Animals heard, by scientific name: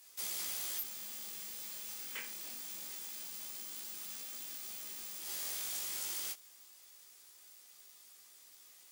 Chorthippus mollis